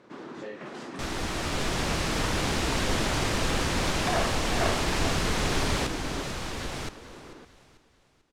FX - manipular objetos de cocina 6
food, kitchen